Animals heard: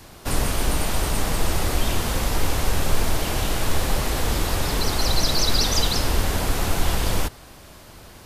Veery